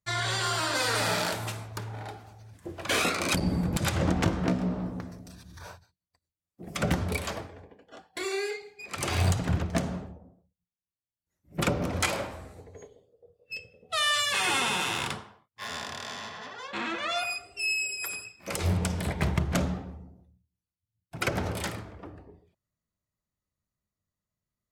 Old Spanish House Doors Open and Close
Large wooden doors opened and closed in old Spanish house near Madrid, recorded with Sony M10. Some room reverb.
scary, sony-m10, handle, creak, wooden, squeak, horror, door, open, old, close